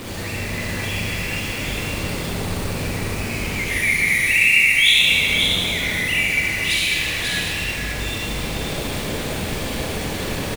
easter morning blackbird 07 04 09
Blackbird singing on the top of our roof early in the Easter morning at 5.40 am. in Cologne, Germany, other blackbirds building the background choir. With a bit of typical traffic grumble like in every big town. Vivanco EM35 with preamp into Marantz PMD671.
mirlo, nature, mustarastas, ambient, morning, town, birdsong, koltrast, turdus-merula, field-recording, merel, solsort, dawn, merle-noir, bird, svarttrost, mirlo-comun, amsel